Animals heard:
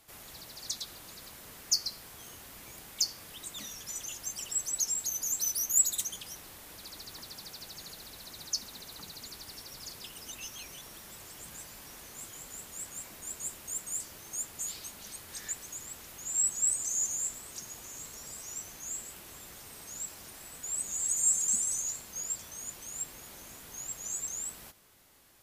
Mariqua Sunbird, Red-cheeked Cordonbleu